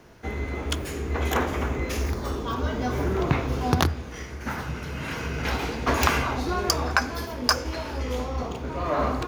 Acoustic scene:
restaurant